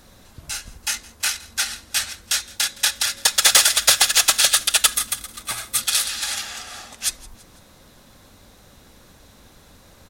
Slide and brush scrapes